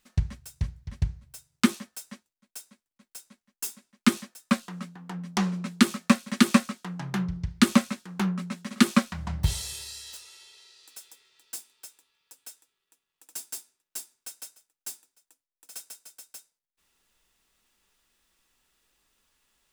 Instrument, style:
drum kit, hiphop